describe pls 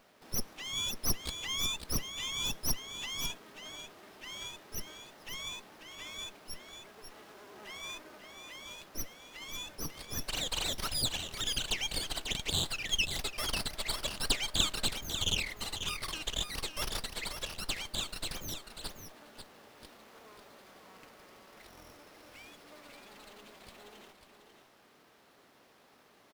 high-pitched, very varied call of a bird. It was perched and very visible, sorry I can't say his name. Recorded in the scrub that surrounds a shallow pond in Doñana Natl Park, south Spain. Sennheiser ME62(K6)>iRiver H120 /canto de un pajaro del que no se el nombre. Matorrales alrededores de una laguna, Doñana
birds, donana, field-recording, nature, spring, tweet